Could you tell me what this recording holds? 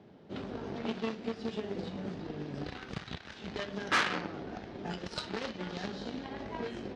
marseille frioul ile restaurant
Recorded at the restaurant
island, restaurant, frioul, french, marseille, talk